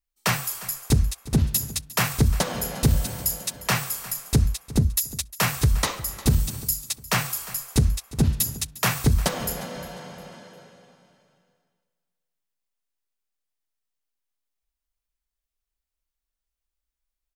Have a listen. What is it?
time night mares
dubstep beat made in reason on the redrum machine. mostly factory sounds.